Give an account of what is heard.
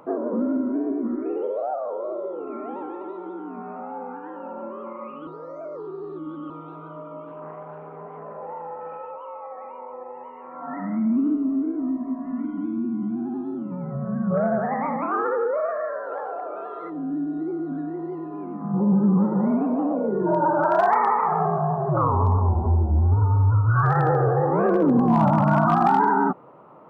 This sample is part of the "Space Machine" sample pack. 2 minutes of pure ambient deep space atmosphere. Pure weirdness from very low till high.